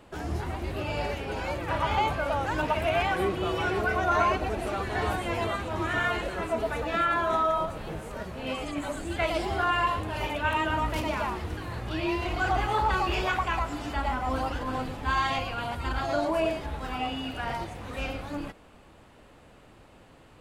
domingo familiar por la educacion 02 - publico lejano y animadora
publico lejano
manies y barquillos cuchufli
animadora hablando
niños perdidos y enfermos
domingo, ohiggins, estudiantil, familiar, parque, publico, santiago, recital, educacion, park, chile, movimiento, crowd